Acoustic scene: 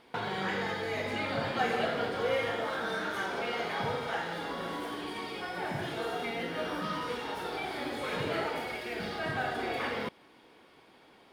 crowded indoor